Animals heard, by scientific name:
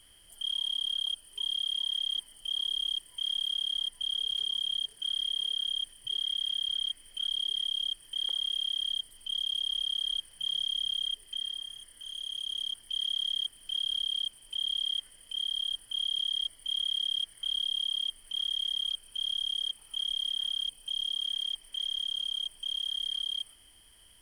Oecanthus pellucens